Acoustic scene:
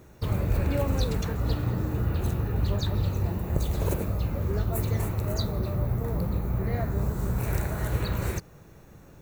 park